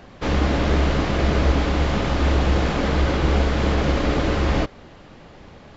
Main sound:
fan